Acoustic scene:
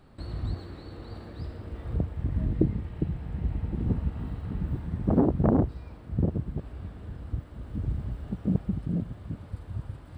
street